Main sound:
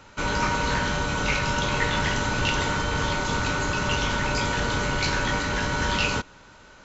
pump